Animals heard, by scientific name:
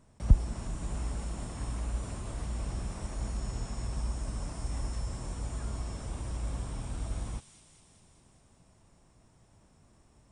Hadoa texana